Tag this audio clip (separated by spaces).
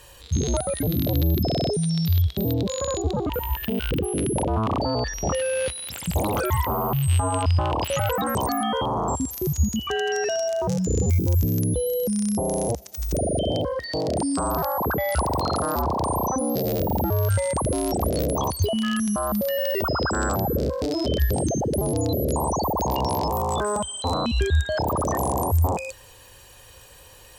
algorithmic-music chaotic computer-generated deterministic pure-data synthesis